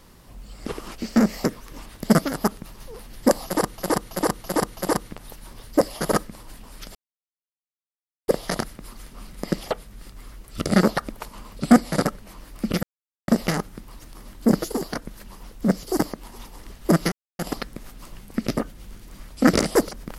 bunny left ear
Bunny has his left ear stroked and makes a purring sound.
snuffles, wheeze, gurgle, purr, rabbit